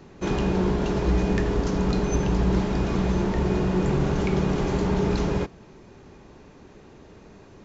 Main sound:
pump